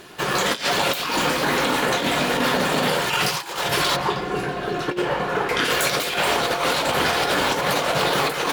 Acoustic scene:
restroom